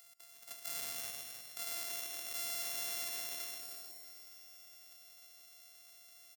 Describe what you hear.
firework background 01
Ambient firework sounds
ambient, bang, boom, destroy, explosion, firework, fire-works, fireworks, long, wide